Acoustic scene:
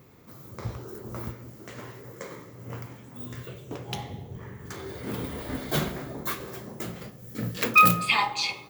elevator